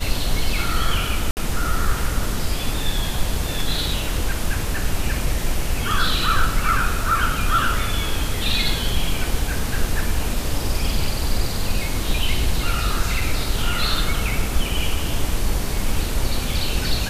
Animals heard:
American Crow, American Robin, Blue Jay, Ovenbird, Pine Warbler, Red-eyed Vireo